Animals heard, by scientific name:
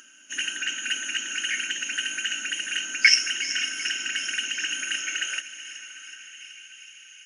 Dendropsophus minutus, Leptodactylus podicipinus